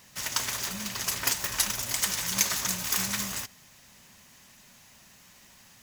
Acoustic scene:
kitchen